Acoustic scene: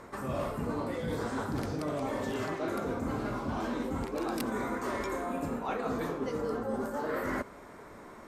crowded indoor